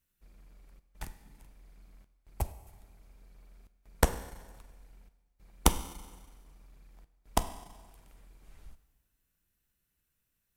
Lemon Catch
bar, Catch, Lemon